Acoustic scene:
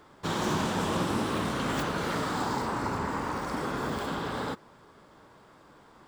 street